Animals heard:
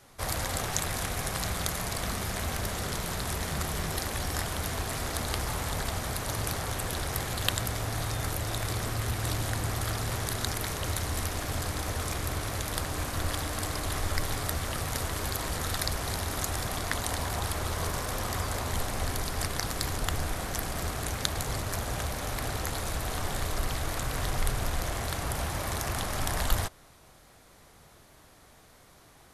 Blue Jay